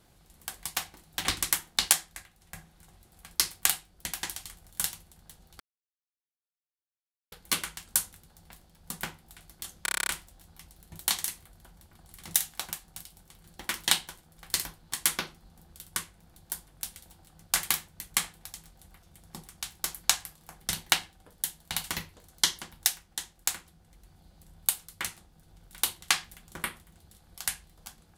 I made fire in the stove of a herders cabin in the alps preparing supper. Outside the wind howling, two meters of snow. This is a raw recording with Zoom H2n.